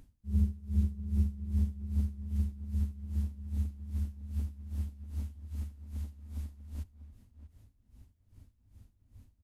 Soft strike on a very big wok. Sounds very warm with slight modulation and gentle attack
gong, kitchen, percussion, wok